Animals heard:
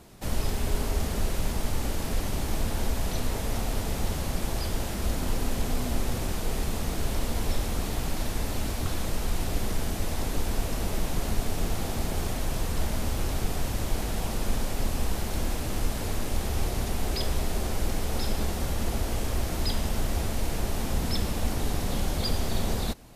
Hairy Woodpecker, Ovenbird